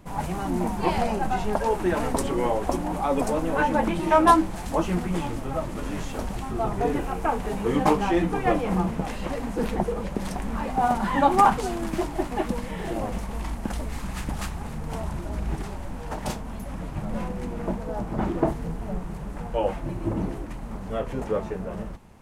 german sweets KOlbudy 12.03.2016
12.03.2016: Kolbudy village in Poland. Fieldrecording made by my student Alicja Zabrocka. The ambience of the stand with German sweets (hububb, people's voices, selling-buying).
village, Polish, fieldrecording, sweets-stand, selling, voices, people, Kaszuby, Poland, buying